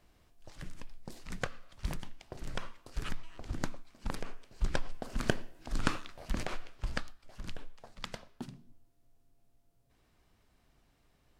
footsteps flipflops
Walking around my apartment in a pair of flip flops. Recorded with Rode NTG-2 mic into Zoom H4 and edited with Spark XL.
feet, flip-flops, floor, foley, sandal, steps, walk